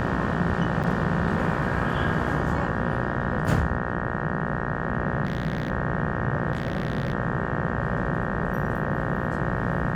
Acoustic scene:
subway